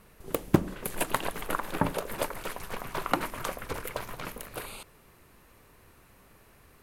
mySounds EBG Amelia
Sounds from objects that are beloved to the participant pupils at the Primary School of Gualtar, Portugal. The source of the sounds has to be guessed.
Escola-Basica-Gualtar, Portugal